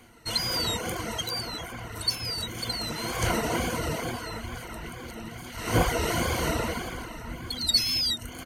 Seagull Show [Beach Sipar, Mošćenička Draga, Croatia, 2019-09-12]
#NATURE
Recording of the dancing seagulls during their dinner time.
Nagranie rozkrzyczanych mew podczas kolacji :)